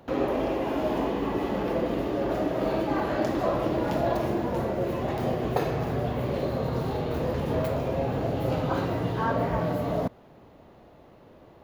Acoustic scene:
subway station